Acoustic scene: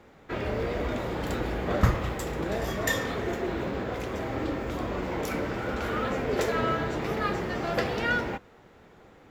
cafe